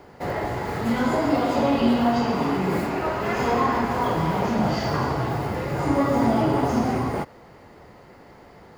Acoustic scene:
subway station